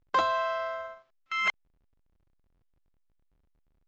Pick up
sound effect i made from an ipad app
effects, funny, games, sfx, sound